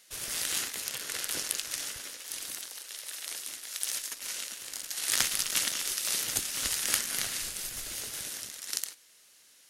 20180129 Bubble wrap
bubble, onesoundperday2018, plastic, wrap